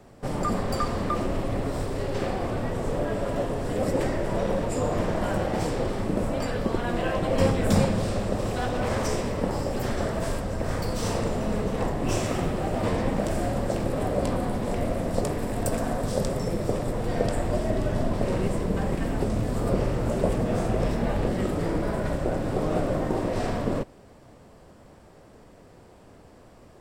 Ambience of the arrivals area in an airport. Recorded with the Marantz PMD 661 MKII internal stereo mics.
ambient, people, soundscape, airport, terminal, general-noise, field-recording, ambience, aeropuerto, ambiance, atmosphere, arrivals